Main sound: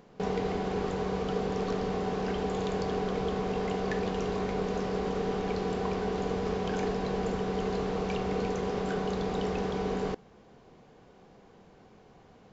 pump